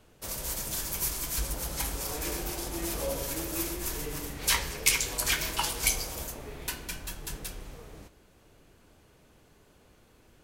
Perception of the sound: The process of cleaning toilet with a brush.
How the sound was recorded: Using a portable recorder (Zoom h2-stereo),with the recorder in one hand recording the brushing of the toilet.
where it was recorded? UPF Communication Campus taller's male bathroom, Barcelona, Spain.